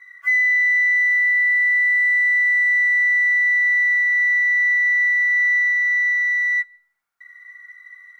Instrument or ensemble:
flute